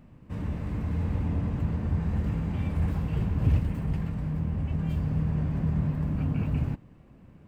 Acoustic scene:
bus